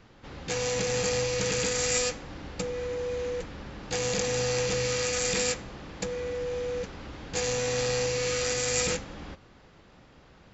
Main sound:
slide rail